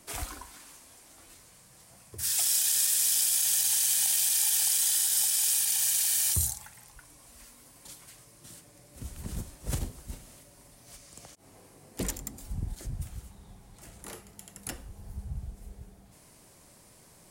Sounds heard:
door open close, footsteps, running water, toilet flushing